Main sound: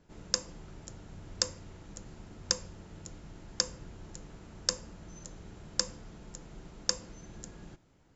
valve